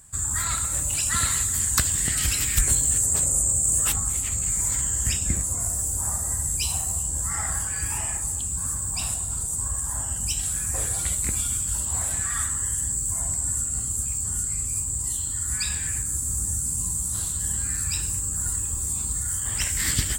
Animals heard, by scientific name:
Tamasa tristigma